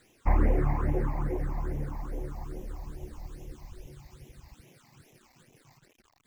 My take on the 'Cinematic Horn', also known as 'braaam', you've heard in the last 1000 movie trailers. Ridiculously aggrandizing and dramatic, the sound, in all its different shades, is ubiquitous in Hollywood and worldwide production. Not that Hollywood tends to aggrandize things, does it??
This is a D note in 2 octaves.
(Please note, you'll not hear those subtle strident frequencies in the downloaded version. They're due to preview's compression.)